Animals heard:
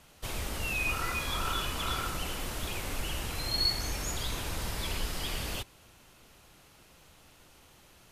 American Robin, Common Raven, Hermit Thrush